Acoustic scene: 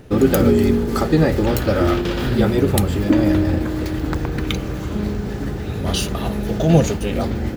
restaurant